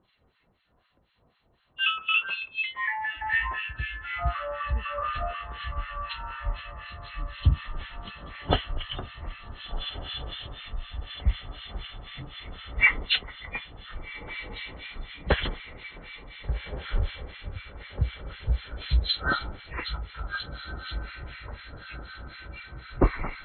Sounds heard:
bell ringing, door open close, footsteps, keychain